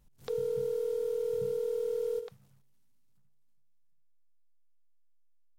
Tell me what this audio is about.
phone-ring
Ringing sound from an iPhone speaker while a call is being made. One ring.